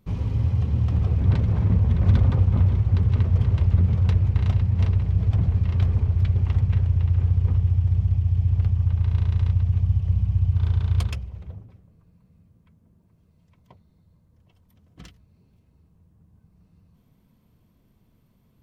Car idle and turn off vintage MG convertable
Vintage 1970's MG convertible
off, car, engine, idle, turn